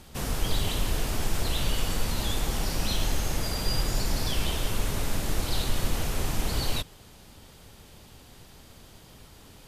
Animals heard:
Black-throated Green Warbler, Red-eyed Vireo